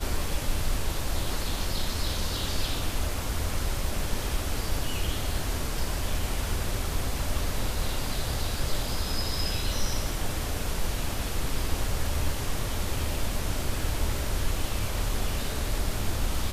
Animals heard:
Black-throated Green Warbler, Ovenbird